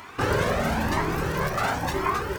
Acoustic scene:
bus